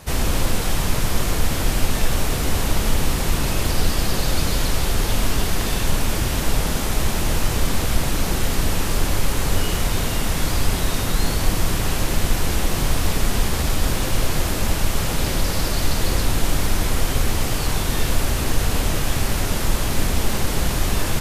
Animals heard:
Chestnut-sided Warbler, Eastern Wood pewee, Ovenbird